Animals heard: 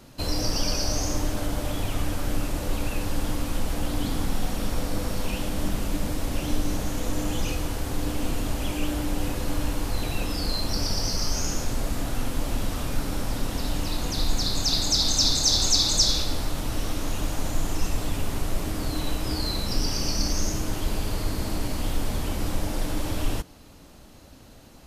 Black-throated Blue Warbler, Northern Parula, Ovenbird, Pine Warbler, Red-eyed Vireo